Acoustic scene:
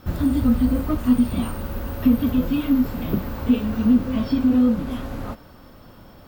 bus